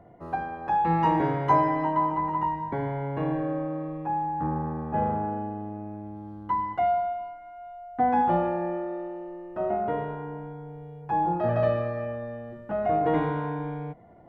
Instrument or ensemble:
solo piano